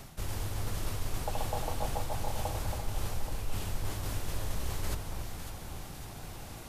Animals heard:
Red-eyed Vireo, Yellow-bellied Sapsucker